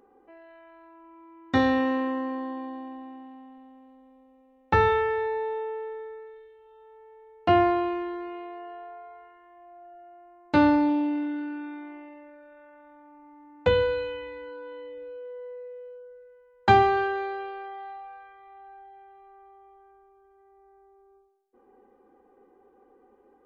G Major MixoLydian